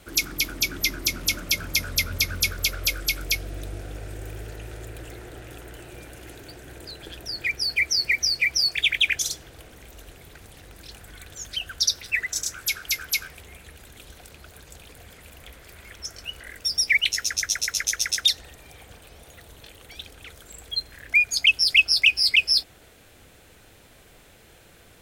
nightingale brook mix
Remix of two different recordings: Nightingale singing in a forest at springtime and the sound of a small brook in the mountains. Fine for some minutes of recreation.
relax, meditation, birdsong, ease, brood, chill, contemplate, meditate, forest, brook, nightingale, chill-out